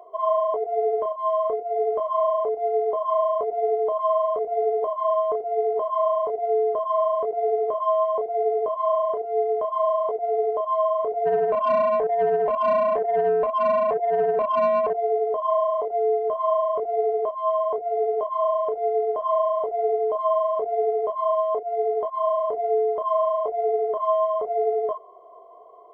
Synth emulated emergency car siren.
ambulance, simulated, emergency, synthesized, siren, alarm